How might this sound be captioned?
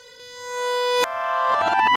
Dream exit
sound effect i made from an ipad app
funny, games, sound, sfx, effects